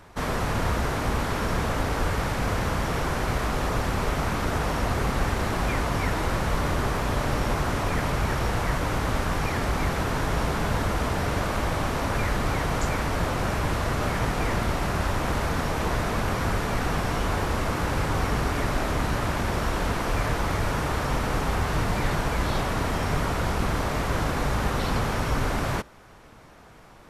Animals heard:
Bronze-winged Parrot